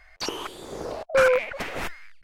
A really strange FM patch that I made on my Nord Modular, he really has a mind of his own.
funny, nord, fm, modular, synth, noise